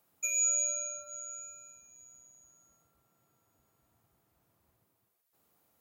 Wrench hit D3
Recorded with DPA 4021.
A chrome wrench/spanner tuned to a D3.
tonal, chrome, percussive, dissonant, metal, ring, Wrench, spanner, high, hit, harmonics